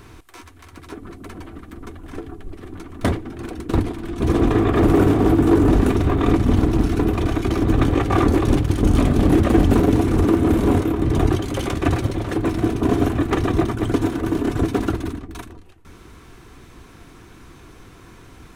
Cart Iron
A wooden book cart rolls on a rough iron library floor.
field-recording, cart